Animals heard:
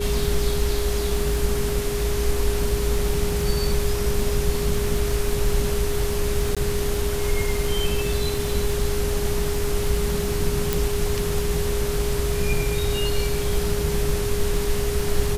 Hermit Thrush, Ovenbird